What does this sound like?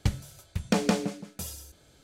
I made these loops about 1yr ago for a project I was working on. I know how difficult it is to find free drum loops in odd time signatures, so I thought I'd share them